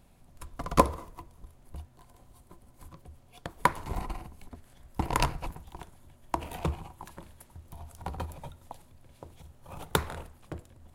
Using a can opener
can-opener, crunch, wrench